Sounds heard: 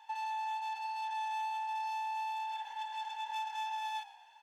bowed string instrument, musical instrument, music